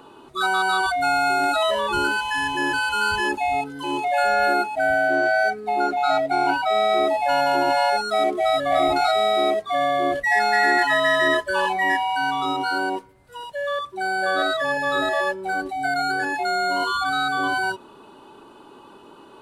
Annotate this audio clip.
Organillo played in the streets of Santiago de Chile. In Chile, whoever plays the organillo is commonly called "organillero".
chile, organillero, santiago